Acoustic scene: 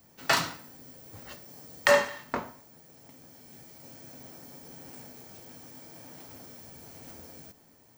kitchen